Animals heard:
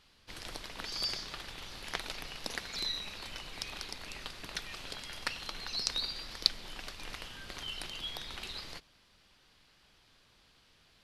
Hawaii Amakihi